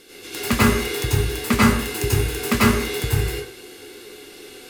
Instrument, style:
drum kit, rock